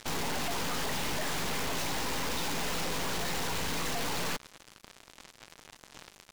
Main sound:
pump